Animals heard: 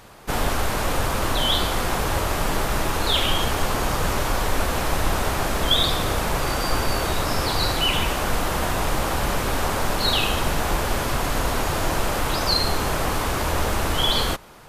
Black-throated Green Warbler, Blackburnian Warbler, Blue-headed Vireo